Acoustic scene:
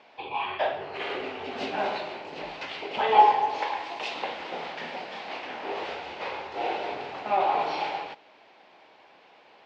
elevator